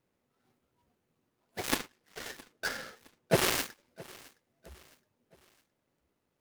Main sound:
sniff